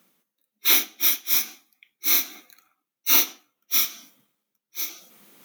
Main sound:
sniff